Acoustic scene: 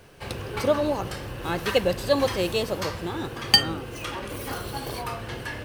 restaurant